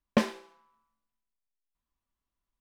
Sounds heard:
snare drum, drum, percussion, musical instrument, music